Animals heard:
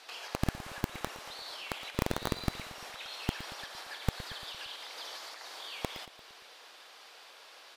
Chestnut-sided Warbler, Hermit Thrush, Ovenbird, Pine Warbler, Red-eyed Vireo